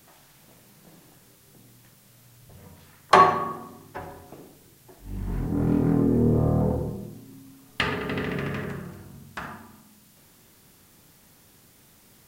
Iron door opens
Sound of a iron door of a blast shelter opening.
door, metal